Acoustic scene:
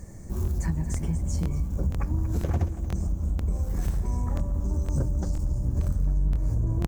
car